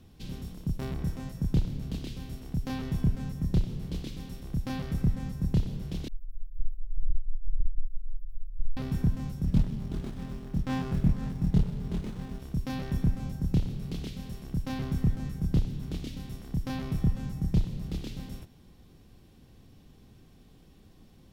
cubix beat
Easy beat done with Cubix VST
Loop, CubixVST, Beat, Groove